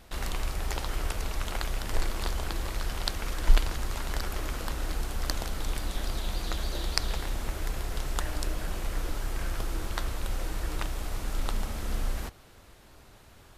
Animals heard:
Ovenbird